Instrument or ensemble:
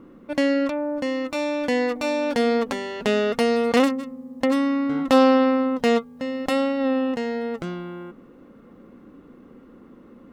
acoustic guitar